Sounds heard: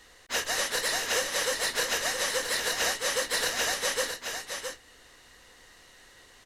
breathing, respiratory sounds